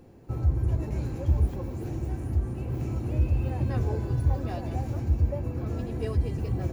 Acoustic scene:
car